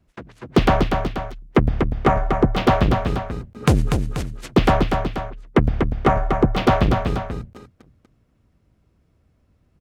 Massive Loop -41
An experimental loop with a minimal touch created with Massive within Reaktor from Native Instruments. Mastered with several plugins within Wavelab.
minimal, 120bpm, loop, experimental